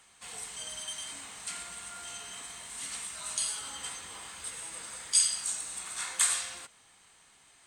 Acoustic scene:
cafe